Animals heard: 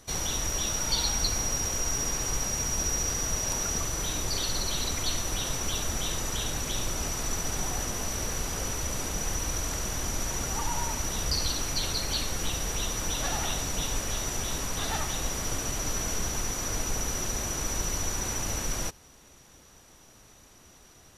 Gray Apalis